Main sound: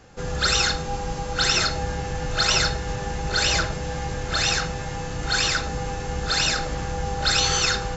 slide rail